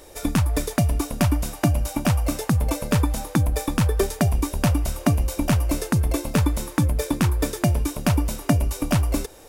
A loop with decent dynamics to add stuff on